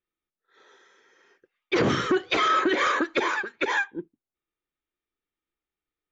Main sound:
cough